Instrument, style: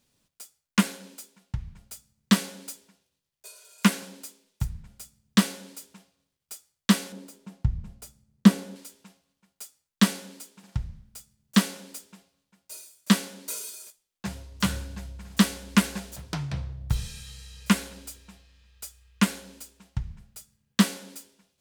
drum kit, country